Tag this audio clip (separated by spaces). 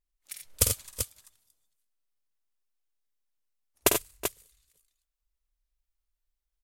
forest field-recording